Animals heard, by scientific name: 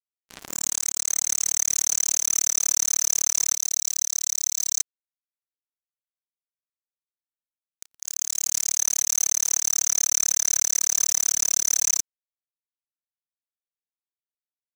Tettigonia cantans